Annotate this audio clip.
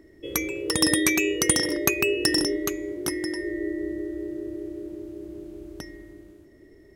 baby bell rattle 05
A baby bell/rattle. Recorded using a Zoom H4 on 12 June 2012 in Cluj-Napoca, Romania. High-pass filtered.
baby, bell, child, rattle, toddler, toy